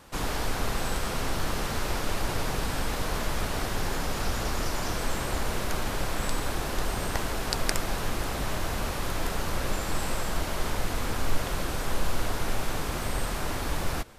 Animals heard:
Blackburnian Warbler, Brown Creeper